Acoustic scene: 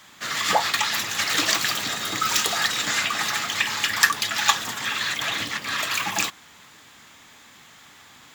kitchen